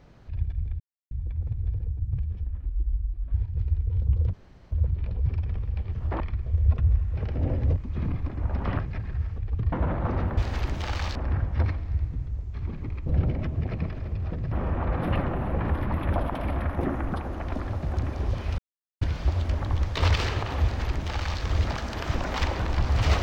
Foley recording of a collapsing tower. This sound is a mix of: [plaster panels, falling gravel and bricks] for debris, [large sheets of aluminium / plastic], for heavy wind and sub bass. This sound has been used during a 97 meters high video projection on the surface of the Asinelli tower, in Bologna (Italy), October 10th 2009. The source sounds have been recorded in a large warehouse using AKG C-480 B + AKG CK 69-ULS capsules, Audio Technica AE3000 and AKG C-1000 microphones. Digital delay and reverberation was added. Recordings were made by Fabrizio Cabitza with the help of Salvatore Nobile. Mix and sound design by Pier Luigi Rocca. Hardware equipment: MacBook Pro and an RME Fireface 400 card. Software: Ableton Live.